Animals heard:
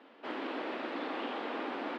Red-eyed Vireo